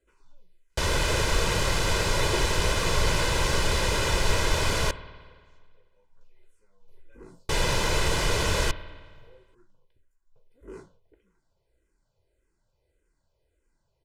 Chairs Dragging Across Stone Floor
Number of chairs being dragged across a hard floor in an otherwise quiet room. Ideal for subtle classroom atmos.